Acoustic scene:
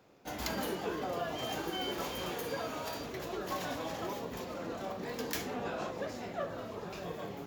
cafe